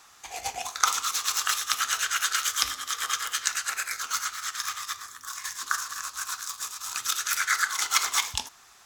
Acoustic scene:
restroom